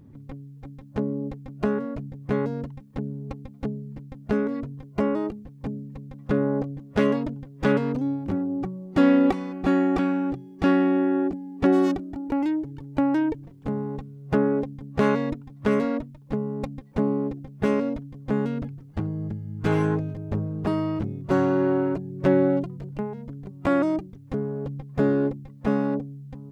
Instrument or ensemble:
acoustic guitar